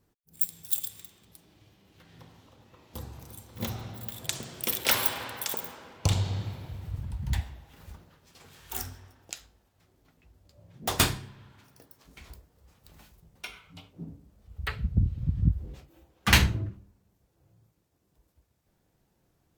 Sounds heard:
door open close, keychain, wardrobe drawer open close